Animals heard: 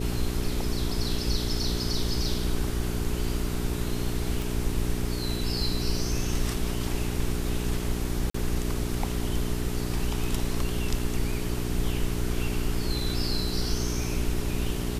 Black-throated Blue Warbler, Eastern Wood pewee, Ovenbird, Scarlet Tanager